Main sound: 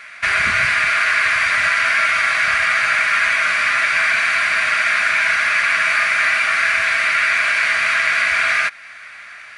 bird chirp